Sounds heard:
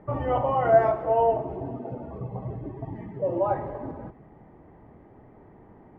yell, shout, human voice